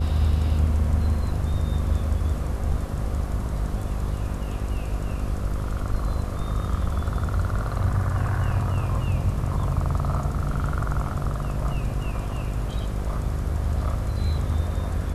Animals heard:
Black-capped Chickadee, Common Grackle, Red-winged Blackbird, Tufted Titmouse